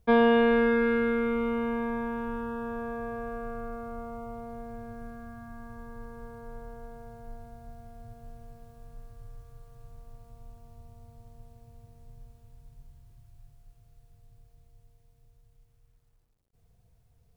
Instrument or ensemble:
grand piano